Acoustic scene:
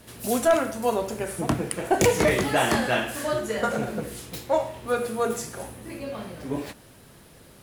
crowded indoor